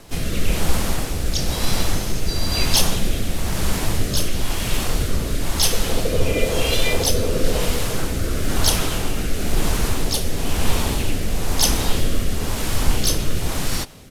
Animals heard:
Black-throated Green Warbler, Hermit Thrush, Pileated Woodpecker, Red-eyed Vireo, Unknown Mammal